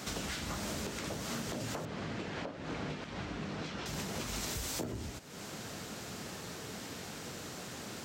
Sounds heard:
footsteps